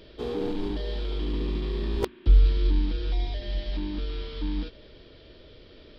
SpySynth 2 - (140bpm)
This sound or sounds was created through the help of VST's, time shifting, parametric EQ, cutting, sampling, layering and many other methods of sound manipulation.
Ambiance, Ambient, Atmosphere, Bass, Cinematic, commercial, Drone, Drums, Loop, Looping, Pad, Piano, Sound-Design, Synth